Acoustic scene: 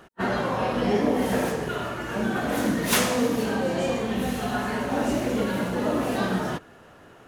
crowded indoor